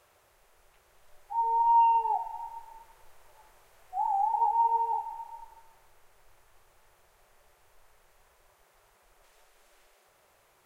A stereo field-recording of two male Tawny Owls (Strix aluco) hooting; one in the distance and the other much closer, there is another bird that chirps as well. The reverb is natural from the surrounding hills, not processed. Rode NT4 > FEL battery pre-amp > Zoom H2 line in
bird, birds, field-recording, hoot, hoots, owl, owls, stereo, strix-aluco, tawny-owl, xy